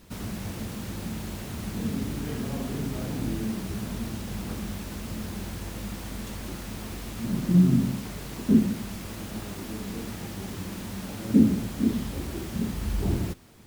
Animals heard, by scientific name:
Ctenodecticus ramburi